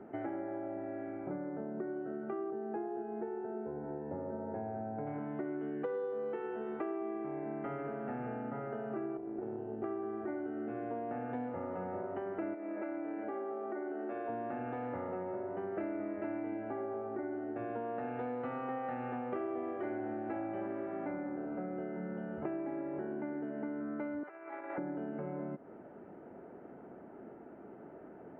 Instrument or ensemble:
solo piano